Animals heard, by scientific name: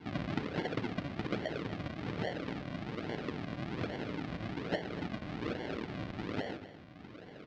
Dendropsophus minutus, Dendropsophus nanus, Physalaemus albonotatus, Pithecopus azureus